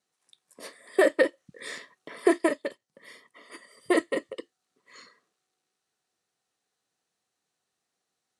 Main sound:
laughter